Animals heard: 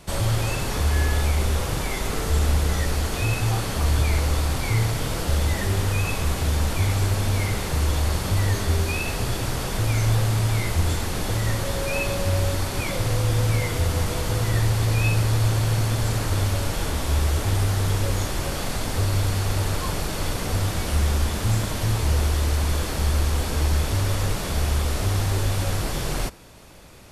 Yellow-backed Oriole